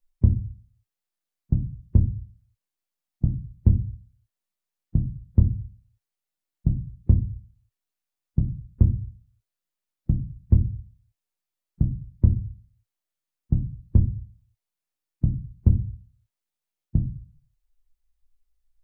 Human heartbeat made in LMMS
heartbeat, heart-beat, heart